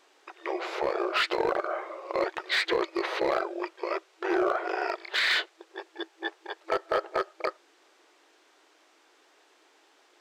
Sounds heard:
laughter, human voice